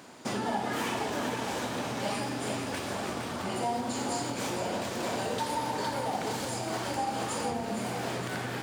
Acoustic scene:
crowded indoor